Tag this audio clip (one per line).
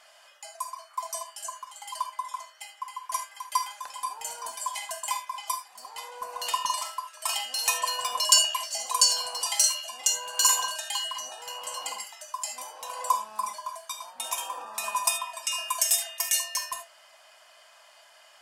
cowbells
countryside
farm
herd
Switzerland
Mountain-cows
mooing
cattle
Swiss-cows
cows
moo
cow
Astbury
pasture